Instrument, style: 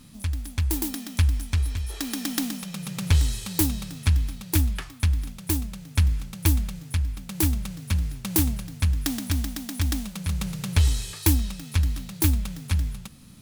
drum kit, rock